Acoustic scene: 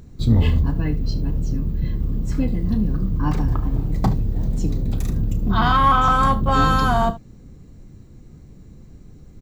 car